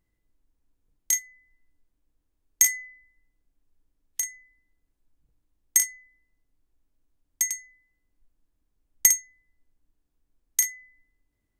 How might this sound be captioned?
Tlustá sklenice 01
Clinking of a thick glass
thick-glass, cink, tinkle, clink, n, jingle, glass